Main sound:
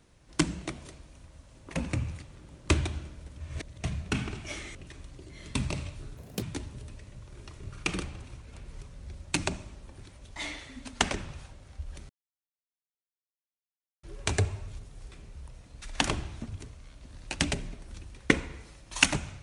laughter